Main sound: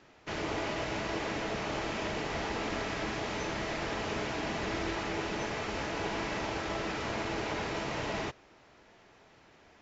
fan